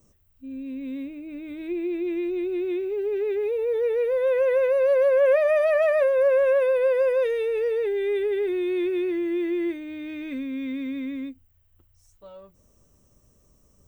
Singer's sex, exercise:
female, scales